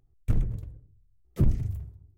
And another thud
thud, punch, fight, fall